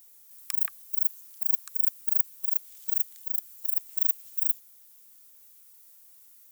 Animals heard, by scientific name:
Baetica ustulata